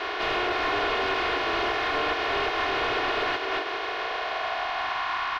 This sound is based on a guitar record. I exported one small part of the record, I inverted it and added a "wahwah" effect on it. To finish, I changed the volume with the "amplification" effect and I slowed down the sound.
guitar, e, invers